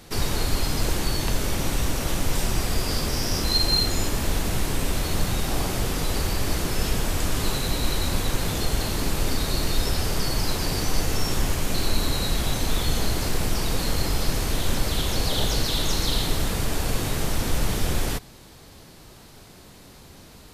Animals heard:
Black-throated Green Warbler, Ovenbird, Winter Wren